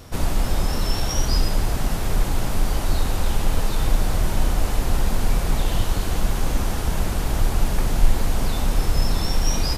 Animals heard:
Black-throated Green Warbler, Red-eyed Vireo